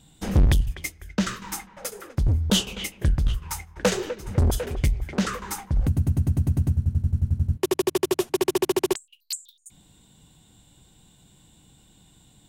Zajo Loop22 02 allinone-rwrk
a few experiments processing one of the beautiful hip-hop beat uploaded by Zajo (see remix link above)
all variations in one file, (also available as individual loops)
drumnbass, loop, beat, processing, pitch, dj, downtempo, idm, mix, drum, drum-track, compression, hiphop, filter, breakbeat, dub, dirty, glitch, percussive, heavy, distorsion, liquid, dnb, club, phaser, construction-kit, hard, double-tempo, electro, phat